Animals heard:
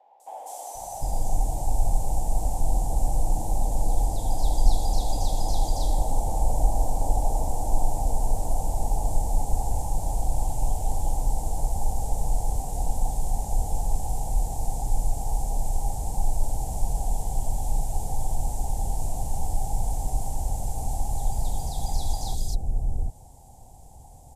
Black-throated Green Warbler, Ovenbird